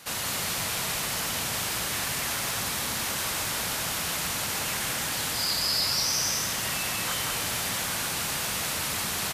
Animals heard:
Black-throated Blue Warbler, Hermit Thrush